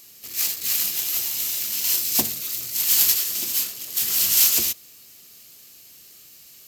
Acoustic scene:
kitchen